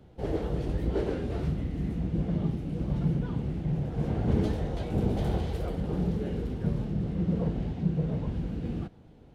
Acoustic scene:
subway